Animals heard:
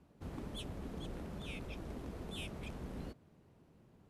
Hawaii Amakihi